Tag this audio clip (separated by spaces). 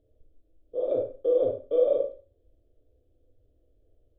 1 laughter odd